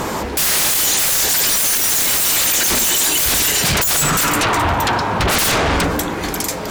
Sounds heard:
door open close, footsteps, keychain